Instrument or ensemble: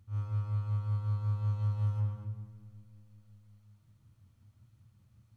contrabass